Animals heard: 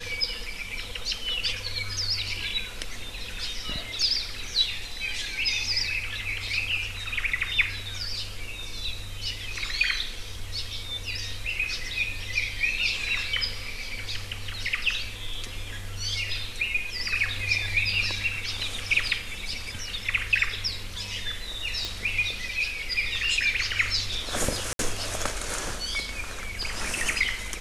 Apapane, Hawaii Amakihi, Hawaii Creeper, Iiwi, Omao, Red-billed Leiothrix, Warbling White-eye